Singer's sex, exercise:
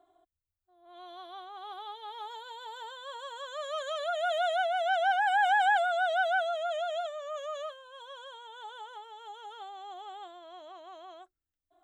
female, scales